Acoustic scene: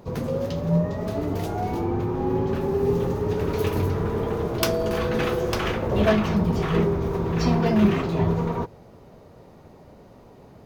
bus